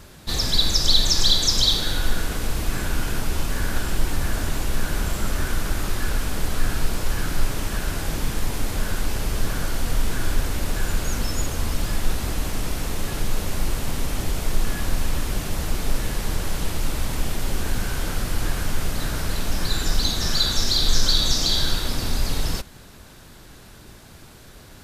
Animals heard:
American Crow, Brown Creeper, Ovenbird